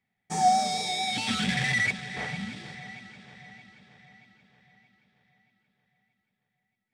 distorted music box 3
The sound of a tortured music-box. Made from a simple music-box recording with added distortion and effects. Part of the Distorted music-box pack.
atmosphere, distortion, electro, electronic, music, music-box, noise, processed, rhythmic, synth